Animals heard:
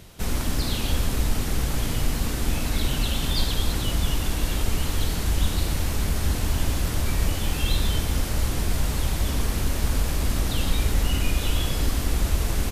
Blue-headed Vireo, Swainson's Thrush, Unknown